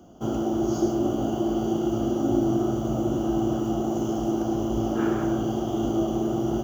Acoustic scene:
bus